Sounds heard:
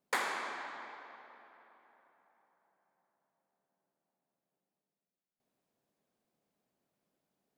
clapping, hands